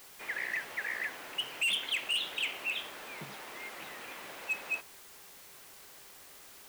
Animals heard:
Common Bulbul